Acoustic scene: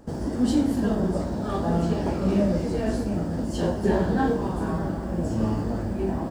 cafe